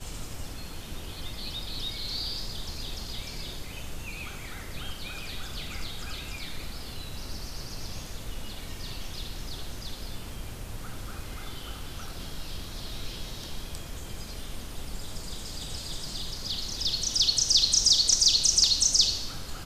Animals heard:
American Crow, Black-and-white Warbler, Black-throated Blue Warbler, Ovenbird, Rose-breasted Grosbeak, Tennessee Warbler, Wood Thrush